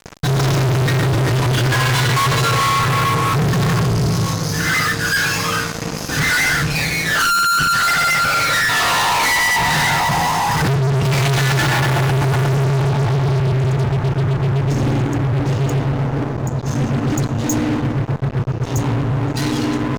So my neighbor was given a piano and when he was driving it home it flipped out of the truck and shattered on the road. He gathered up the pieces and unloaded them behind my house. The piano guts or harp leaned up against a tree and tempted me for days. I took my minidisc recorder out one day and strummed the strings. This is a raw unedited recording which I hope to use for a composition someday. Enjoy!